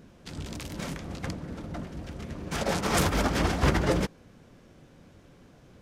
Oskar Eisbrecher
sound of a little boat breaking ice
recorded with sennheiser mkh 416 stereo and tascam hdp1
harbour, ship, water